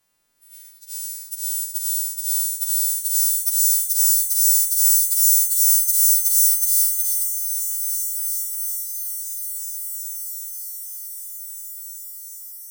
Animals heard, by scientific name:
Chorthippus mollis